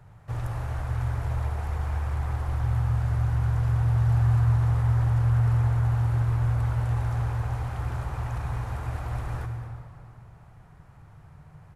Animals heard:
Northern Cardinal